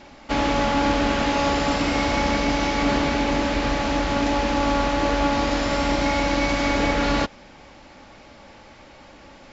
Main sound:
fan